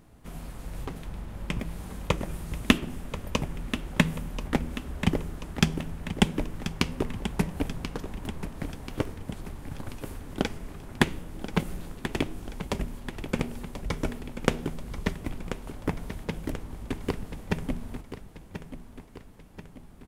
sound of steps on stairs in a street